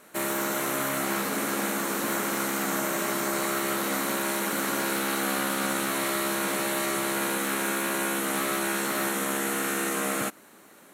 Our school is building a swimming and sports complex. Here are our recordings from the building site.
BuildingSite, Switzerland, Sports-Hall, TCR